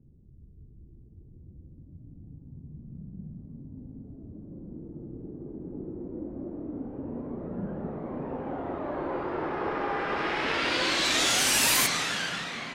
A buildup Whoosh!